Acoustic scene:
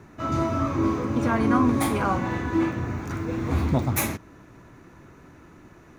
cafe